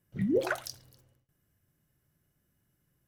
Water bubble recorded in my bathroom sink with a glass. (Sorry, it's not a real fart ;p)
Recorded with B1 and Tubepre.
water, bubble